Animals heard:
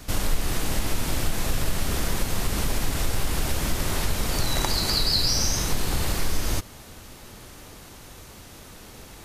Black-throated Blue Warbler